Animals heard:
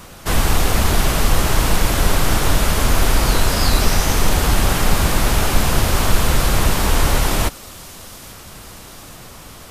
Black-throated Blue Warbler